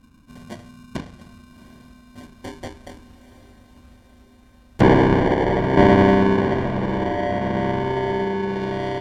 Upright Piano [B] Dark Low Random
Jam, Upright, Piano